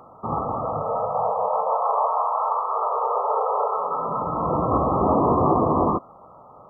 Huge Abstract Insects
Monstrous insects from another planet talking to each other. Scary! Sample generated via computer synthesis